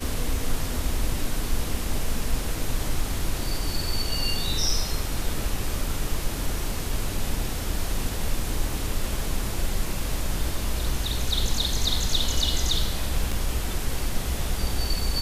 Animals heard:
Black-throated Green Warbler, Hermit Thrush, Ovenbird